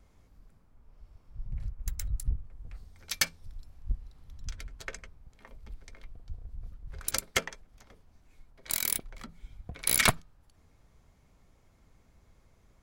A rachet on a bolt on a car engine. Outdoors. Recorded on Zoom H2